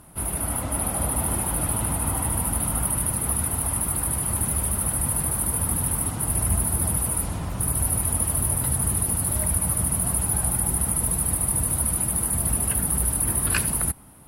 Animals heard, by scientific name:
Tettigonia viridissima